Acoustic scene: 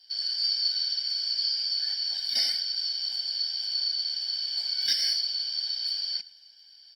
park